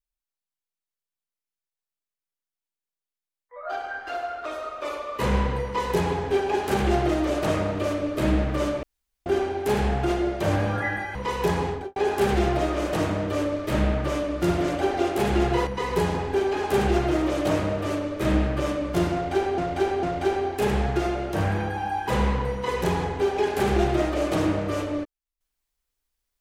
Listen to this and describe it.
Funny Background Music Orchestra
Title: Trouble
Genre: Comedy, Trouble, Orchestra
One of my old composition trying to explore the Harmonic Minor Scale.
background, brass, film, funny, game, movie, orchestra, percussion, string, triangle, trouble, video, violin, woodwind